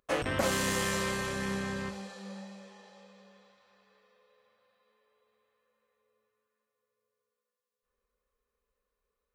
Success Jingle
Jingle indicating success. C Major
Jingle, Stinger, Success, Win